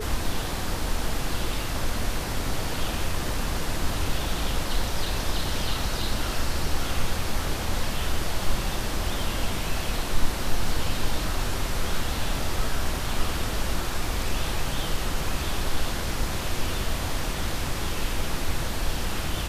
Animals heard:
American Crow, Ovenbird